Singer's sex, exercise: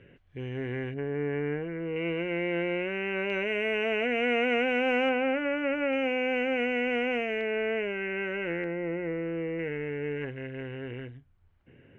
male, scales